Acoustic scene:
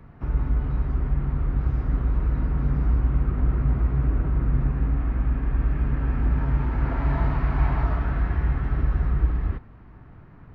car